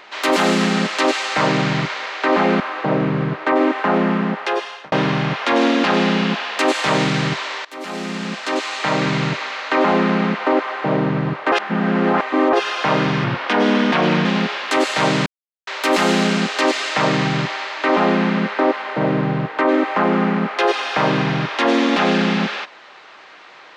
Some basic synth with filter and effect
Acid, Psychedelic, Experimental, Mental, TB-03